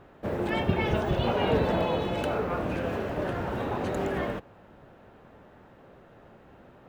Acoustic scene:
crowded indoor